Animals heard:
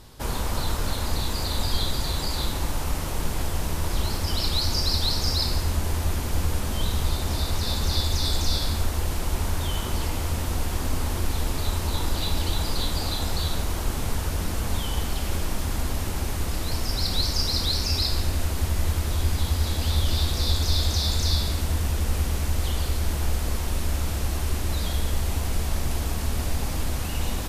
Common Yellowthroat, Ovenbird, Red-eyed Vireo